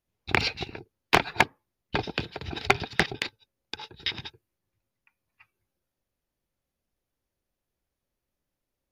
running sound
runiingsfx, usedamic, runningsound, running, sfx, couldbesomthingelsetoo